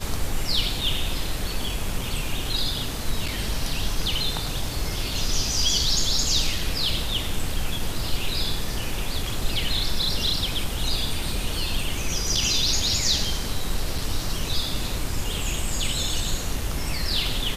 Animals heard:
Black-and-white Warbler, Black-throated Blue Warbler, Chestnut-sided Warbler, Mourning Warbler, Red-eyed Vireo